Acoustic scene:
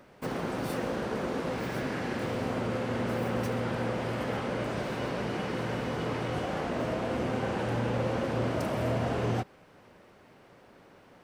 subway station